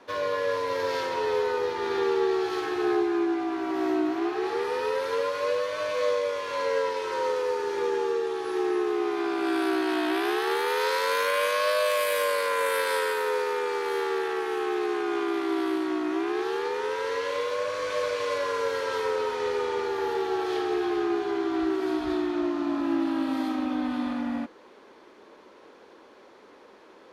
Thunderbolt in Fast Wail
Recorded May 23rd 2022 at noon for the 70 year anniversary of the first siren test in Sedgwick County, Kansas. (April 22, 1952)
50-65 feet from the siren.
This thunderbolt was installed in 1952 and remained until sometime between 2012 and 2015 when the siren head was replaced with a newer bolt. The original controls and blower remain, however.
dual-tone-thunderbolt, federal-signal-siren, thunderbolt, Thunderbolt-1000T, thunderbolt-attack, thunderbolt-fast-wail, tornado-siren, tornado-warning-siren, wichita-kansas, wichita-kansas-tornado-siren